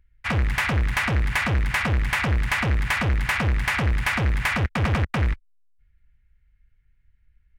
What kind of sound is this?
xKicks - Hummer
There are plenty of new xKicks still sitting on my computer here… and i mean tens of thousands of now-HQ distorted kicks just waiting to be released for free.
bass-drum, drum, hardcore, kick, distortion, hardstyle, distorted, techno, kickdrum, bass, bassdrum, gabber, beat, hard